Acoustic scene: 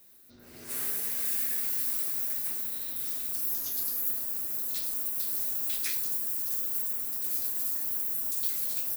restroom